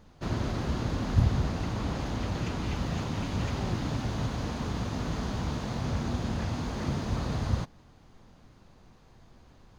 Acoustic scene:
park